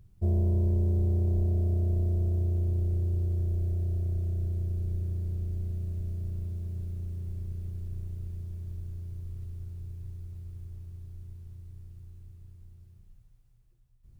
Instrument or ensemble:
grand piano